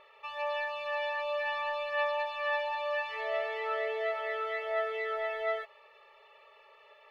High Drone Short
High synth drone pad recorded from a MicroKorg